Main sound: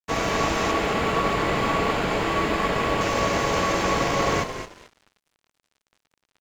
fan